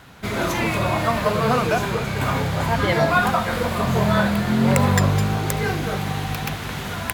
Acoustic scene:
restaurant